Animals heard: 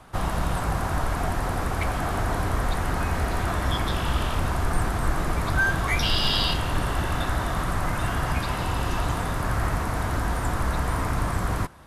Red-winged Blackbird, Tufted Titmouse, unidentified bird